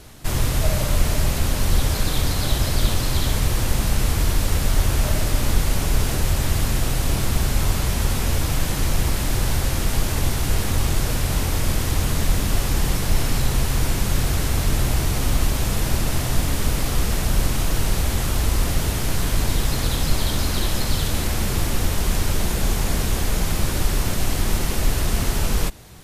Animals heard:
Ovenbird